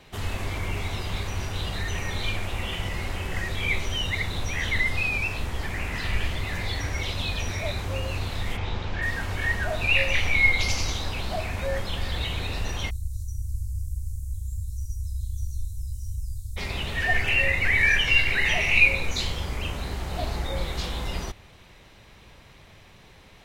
danish garden
Few moments of a windy afternoon in May 2009, recorded in a garden in Esbjerg. Not much traffic.
AT3031 microphones, Shure FP-24 preamp into R-09HR.
birds, wind, denmark, field-recording